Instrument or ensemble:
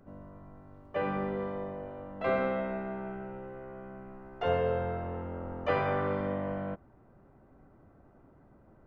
solo piano